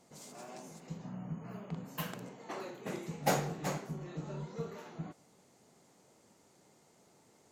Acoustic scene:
cafe